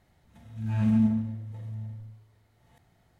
Queneau Grince Chaise Table 04
frottement grincement d'une chaise sur le sol
classroom, dragging, desk, table, drag, floor, chair